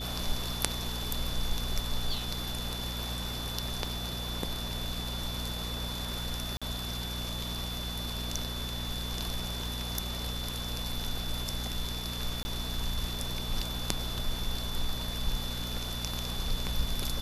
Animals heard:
Eurasian Skylark